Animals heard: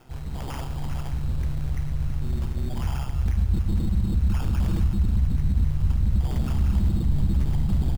Black-throated Green Warbler, Ovenbird, Red-eyed Vireo